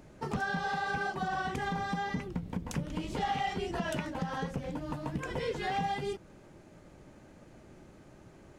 dec2016 mass sing Kenya Turkana Todonyang
mass singing of local Turcana people
under the acacia trees
africa, mass, sing